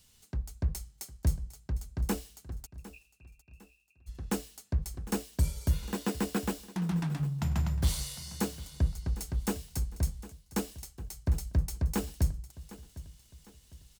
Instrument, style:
drum kit, hiphop